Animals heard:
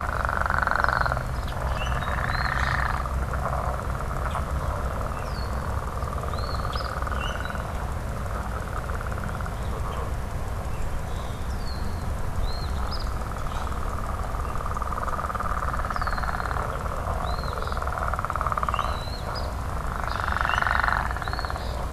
Common Grackle, Eastern Phoebe, Red-winged Blackbird, unidentified bird